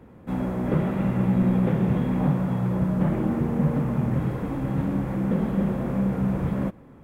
distant concert, traffic, city hum in city center Vilnius Lithuania
Taken from a window, this is a soundscape in Vilnius old town, Lithuania. You can hear a concert happening far away, cars, and general city hum / noise.
far, general-noise, distant-concert, from-far, cityscape, vilnius, background, noise, distant-traffic, ambiance, field-recording, concert, street, city, ambient, live-music, atmosphere, city-hum, distant-live-music, soundscape, background-sound, music, traffic, town-center, ambience, city-noise